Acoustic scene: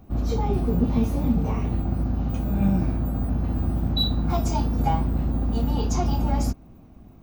bus